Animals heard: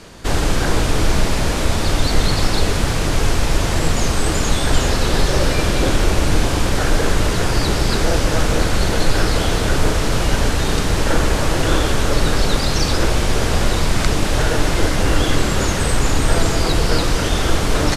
Black-throated Blue Warbler, Blackburnian Warbler, Magnolia Warbler